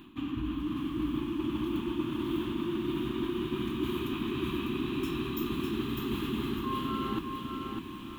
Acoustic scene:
subway